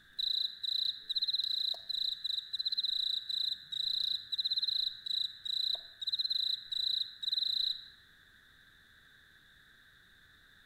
frogs and cicadas near pond
This is a recording of crickets or cicadas near a pond.
There is also a frog that makes occasional clicks in the recording too.
It was recorded on a Zoom H4n, using the internal stereo microphones.
It was recorded around 6pm in the evening.
cicada, crickets, field, field-recording, frogs, insects, nature, summer, vacation, water